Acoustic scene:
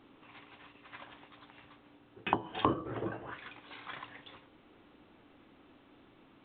kitchen